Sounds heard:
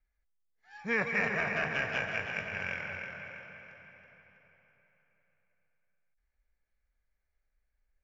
laughter, human voice